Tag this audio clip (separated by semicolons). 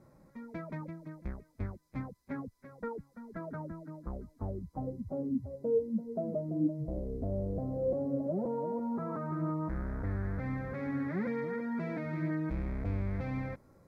90-bpm; techno